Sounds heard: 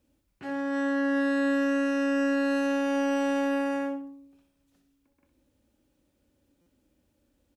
bowed string instrument, musical instrument, music